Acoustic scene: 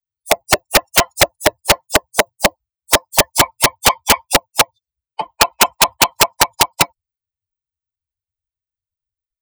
kitchen